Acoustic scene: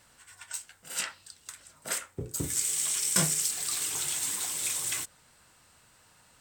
restroom